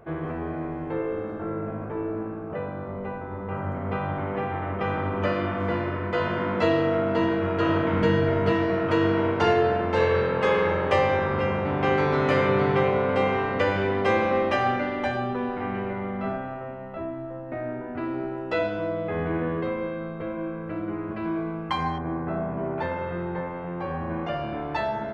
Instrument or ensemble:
solo piano